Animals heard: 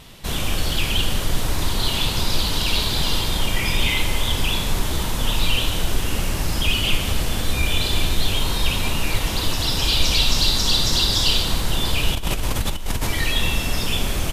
Ovenbird, Red-eyed Vireo, Veery, Wood Thrush